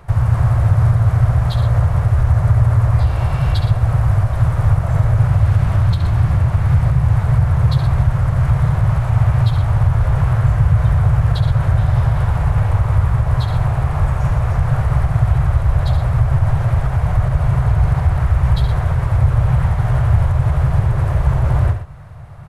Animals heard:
Red-winged Blackbird